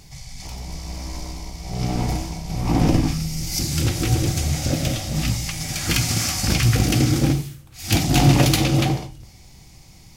Dragging furniture
Check out my first game on Playstore:
floor, squeaky, stone, open, tiled, sliding, dragging, furniture, chair, squeeky, wooden, close, slide, drag, closing, wood, door